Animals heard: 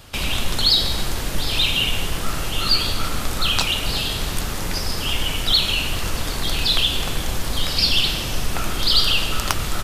American Crow, Red-eyed Vireo